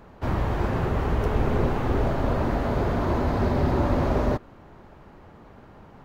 Helicopter Distant Los Angeles River
los-angeles, helicopter